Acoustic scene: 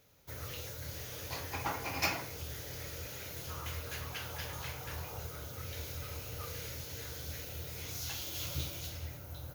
restroom